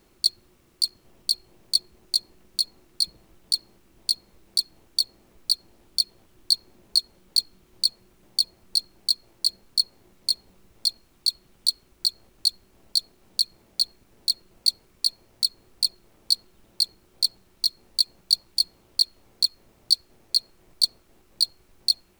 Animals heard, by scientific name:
Loxoblemmus arietulus